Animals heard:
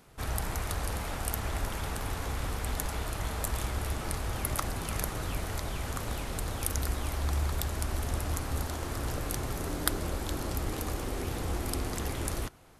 Northern Cardinal